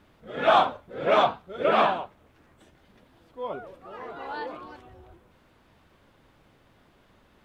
Sound is recorded during a wedding party
A, cheers, crowd, field-recording, four, Hurray, people, round, Sweden, times, wedding